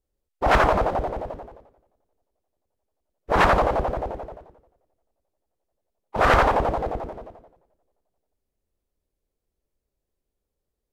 f Synth Wind Whoosh 3
Wind whooshes whoosh swoosh Gust
whoosh, whooshes, swoosh, Wind, Gust